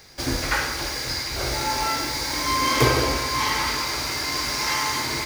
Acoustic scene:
restroom